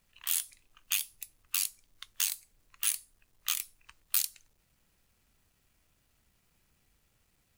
Ratchet Wrench Fast Multiple
A socket wrench ratcheted at a fast speed. 2 more variations of this sound can be found in the same pack "Tools". Those are at an average and slow speed.
changing, crank, cranking, mechanic, ratcheting, repair, tire, tool, worker, working